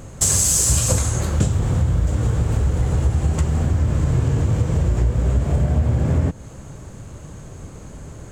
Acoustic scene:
bus